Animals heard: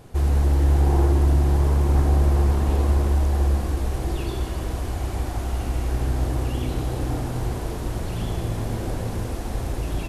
Red-eyed Vireo